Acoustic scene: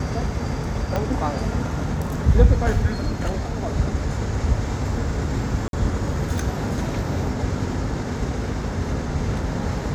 street